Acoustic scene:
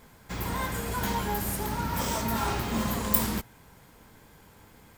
restaurant